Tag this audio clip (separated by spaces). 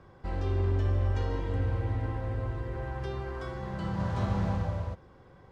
ambiance scary synth background piano game song retro ethereal 16bit music airy